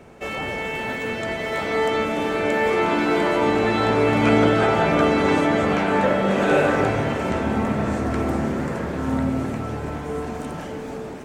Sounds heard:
musical instrument, music